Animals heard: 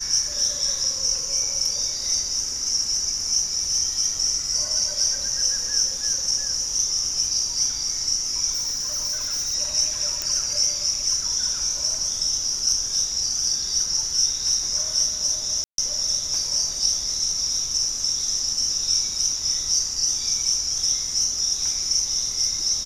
Black-faced Antthrush, Buff-throated Woodcreeper, Fasciated Antshrike, Grayish Mourner, Hauxwell's Thrush, Piratic Flycatcher, Pygmy Antwren, Thrush-like Wren